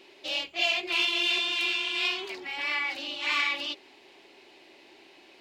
Nira's Song number 6 from the "Kayapo Chants". Group of female Kayapó native brazilian indians finishing the ritual of the warrior, in "Las Casas" tribe, in the Brazilian Amazon. Recorded with Sound Devices 788, two Sennheiser MKH60 in "XY".
chant, indian, rainforest, female-voices, native-indian, brasil, ritual, tribe, kayapo, amazon, voice, music, caiapo, tribo, tribal, field-recording, indio, brazil